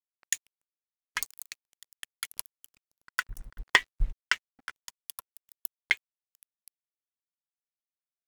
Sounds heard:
crushing